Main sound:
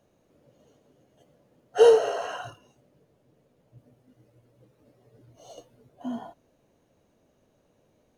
sigh